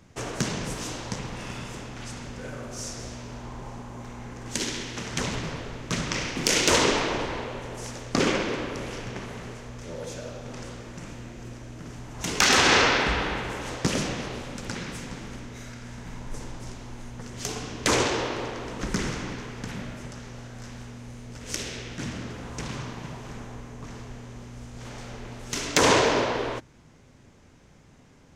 je racketballcourt
Game of squash in a resonant squash court, recorded with a binaural microphone